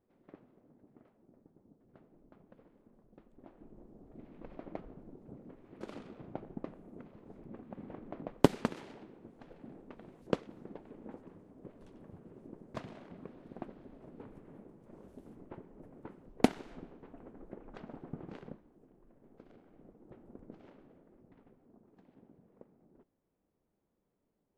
Close and distant fireworks at new years.
crackle, new-years, bang, pop, fireworks, rockets, close, stereo, distant